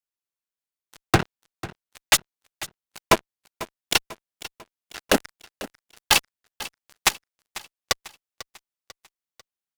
Impact Melon with target
Shooting a melon with a longbow, more of the target can be heard in this one.